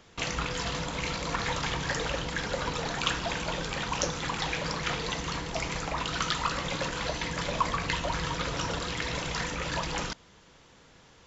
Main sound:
pump